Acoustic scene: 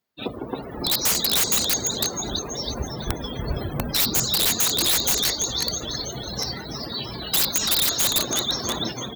park